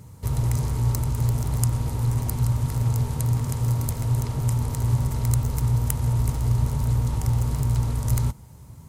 tadpoles rawnoisy
Raw recording of sounds of tadpoles making bubbles recorded with Olympus DS-40 with Sony ECMDS70P.